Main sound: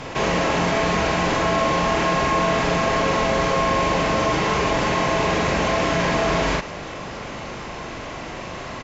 fan